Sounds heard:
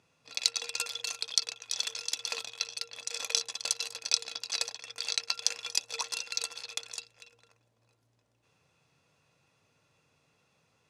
liquid